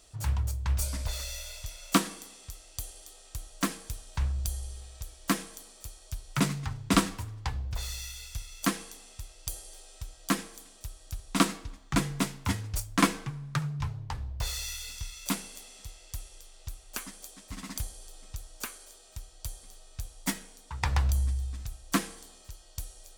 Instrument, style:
drum kit, blues